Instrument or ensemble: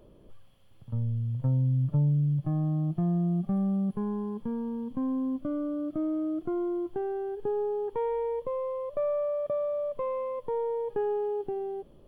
electric guitar